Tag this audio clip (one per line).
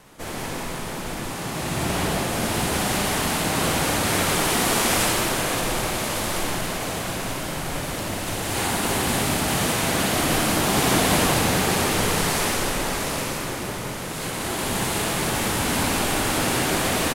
water
field-recording
waves
beach
ocean